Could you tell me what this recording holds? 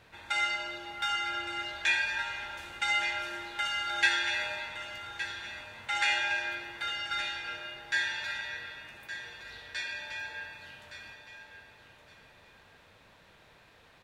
three church bells pealing / tres campanas de iglesia repicando
city, bells, spring, streetnoise, environmental-sounds-research, binaural